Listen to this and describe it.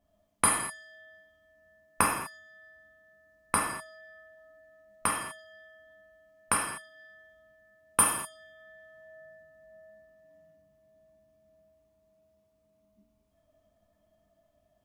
clock chime
six chimes on a small brass prayer bowl
chiming, chime, bell, grandfather